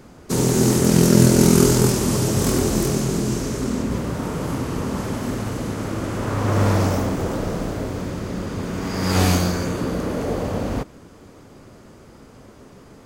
busy tokyo street evening rush 3waves 120
Busy street in Tokyo during the evening rush hour. I placed a pair of mics at 120 degrees between 2 stop lights on a busy street. there are 3 distinct "waves" of traffic let through the lights and all our recorded well. The panning is quite dramatic, so you really get a sense of movement.